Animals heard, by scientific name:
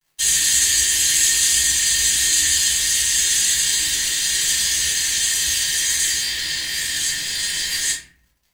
Aleeta curvicosta